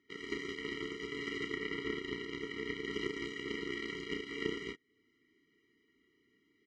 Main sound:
fan